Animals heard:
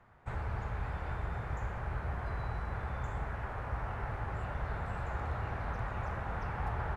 Northern Cardinal